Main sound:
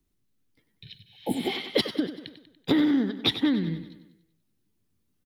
throat clearing